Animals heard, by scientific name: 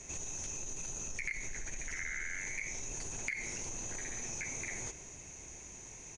Pithecopus azureus